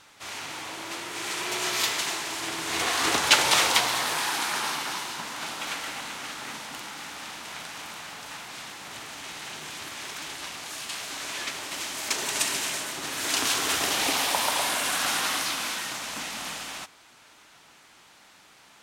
auto cars pass wet light traffic country road medium speed in rain big puddle splash1 close good detail
light, wet, cars, speed, big, puddle, country, traffic, auto, rain, medium, splash, pass, road